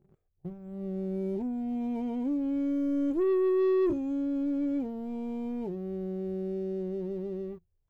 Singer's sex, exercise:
male, arpeggios